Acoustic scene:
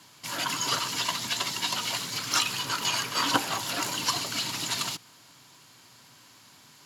kitchen